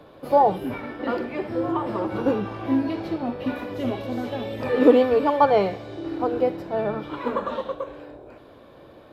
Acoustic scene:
crowded indoor